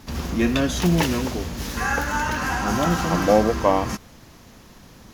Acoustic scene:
restaurant